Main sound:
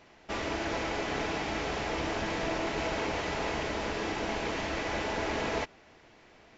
fan